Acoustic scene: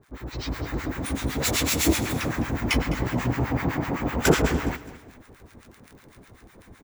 residential area